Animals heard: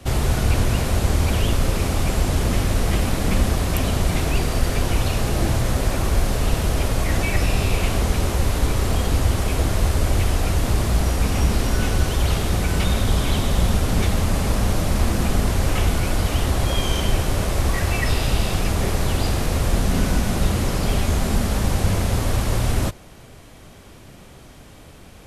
Blue Jay, Common Grackle, Red-winged Blackbird